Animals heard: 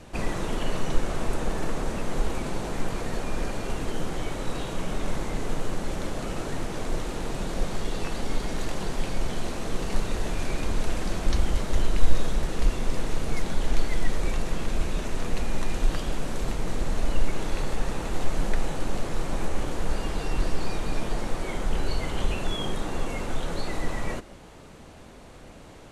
Apapane, Hawaii Amakihi, Iiwi